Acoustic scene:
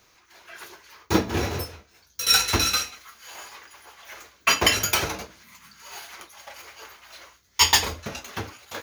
kitchen